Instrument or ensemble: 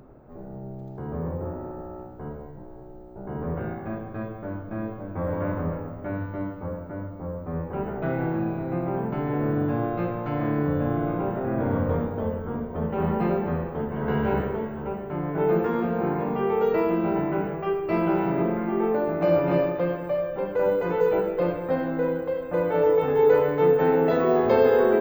solo piano